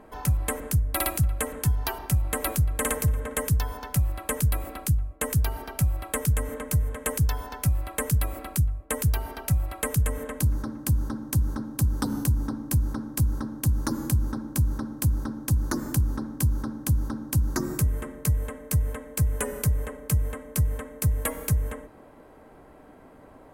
Big Room House Loop
just a big room drop loop with different variations and such.
You Don't have to, but its the most you could do :)
bounce, house